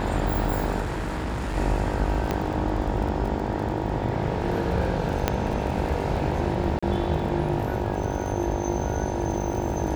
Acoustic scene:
street